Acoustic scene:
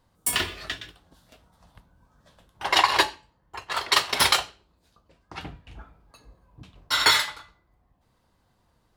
kitchen